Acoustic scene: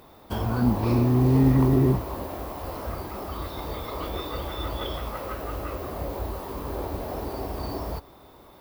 park